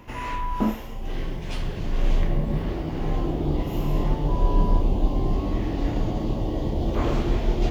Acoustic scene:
elevator